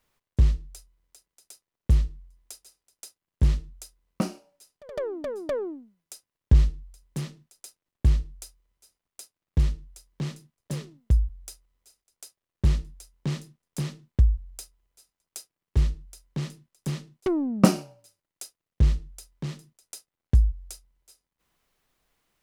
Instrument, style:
drum kit, reggae